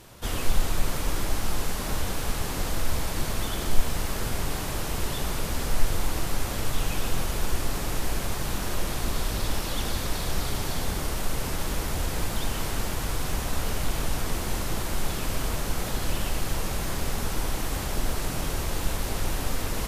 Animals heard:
Ovenbird, Red-eyed Vireo